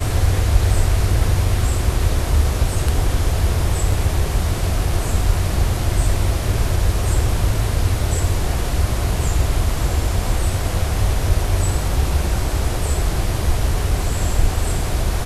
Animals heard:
unidentified bird